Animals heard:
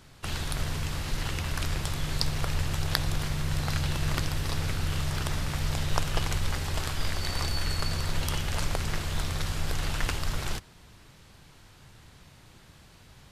Broad-winged Hawk, Red-eyed Vireo